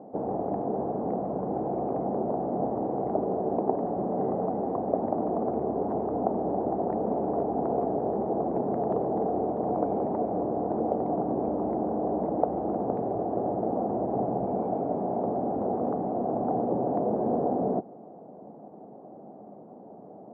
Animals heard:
Wood Thrush